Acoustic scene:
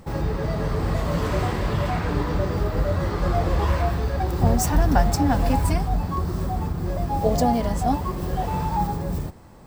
car